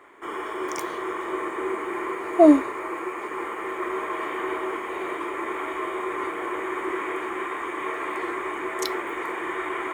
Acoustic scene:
car